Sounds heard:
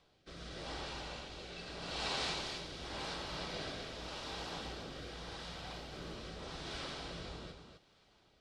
ocean, boat and water vehicle, water, vehicle